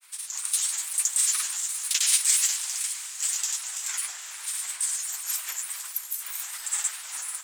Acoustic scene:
restroom